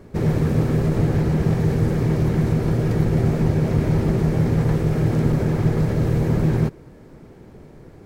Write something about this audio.
20070815.outboard.motor
noise from an outboard motor in a zodiac boat, along with some waves splashing and voices speaking in Spanish.
field-recording, engine, boat, motor